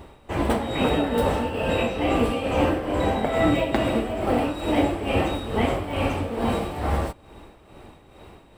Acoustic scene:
subway station